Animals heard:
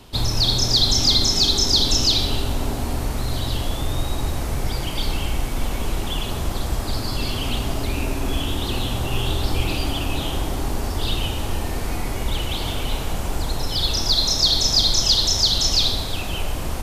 Eastern Wood pewee, Ovenbird, Red-eyed Vireo, Scarlet Tanager